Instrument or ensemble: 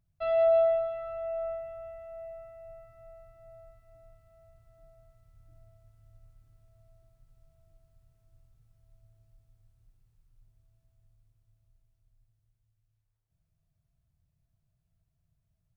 grand piano